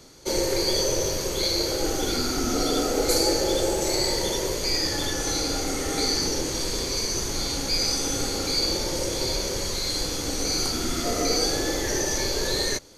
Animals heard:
Amazonian Pygmy-Owl, Fasciated Antshrike